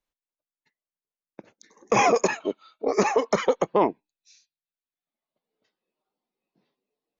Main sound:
cough